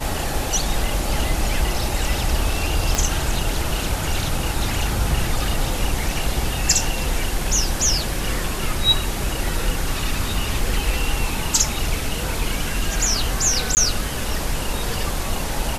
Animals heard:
Pygmy Batis, Red-fronted Prinia